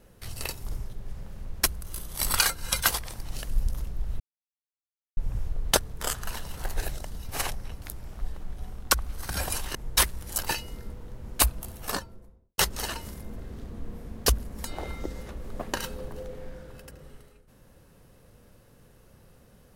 digging with a shovel
Digging a small shovel in the ground. Recorded with a Zoom H1 on a hot day next to the road.
ground, shovel, digging